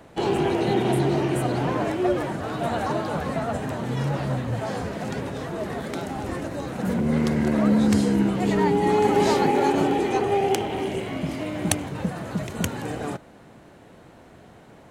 Niger, tori, kamelit / Niger, Tuareg market, people, camels, bells, buzz
Tuaregitori, ihmisiä, vilkasta sorinaa kauempana, kamelit mörisevät välillä lähelläkin, kellot kilisevät.
Paikka/Place: Niger/Kyapda
Aika/Date: 03.12.1989
People, Ihmiset, Finnish-Broadcasting-Company, Field-Rrecording, Animals, Yle, Africa, Afrikka